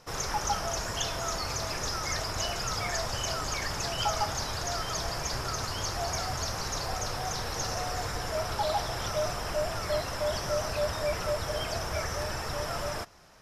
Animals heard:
Emerald-spotted Wood-Dove